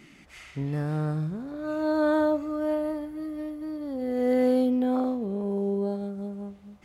Girl singing mantra song next to the kitchen
girl, H1, song, Zoom, voice, mantra, human